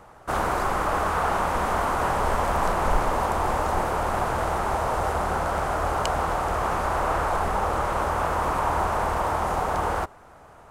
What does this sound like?
wind on Casuarina trees (Sheoak, Ironwood) along a coastal path near Tavira, Portugal. Bird chirps. Recorded with two Shure WL183 capsules into FEL preamp, Edirol R09 recorder. This sample is a tribute to my friend Ramon's father, who loved the noise of wind on trees and, specifically, on Casuarinas
beach, birds, casuarina, field-recording, nature, sheoak, shore, trees, wind